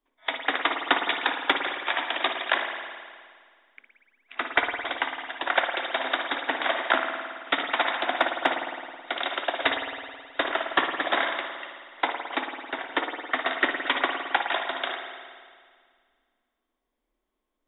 keyboard sound
this sound is typing on the keyboard